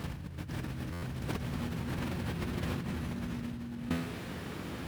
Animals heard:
Red-winged Blackbird, unidentified bird